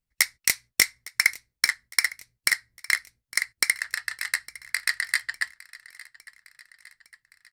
A few different wooden claps made using castanets.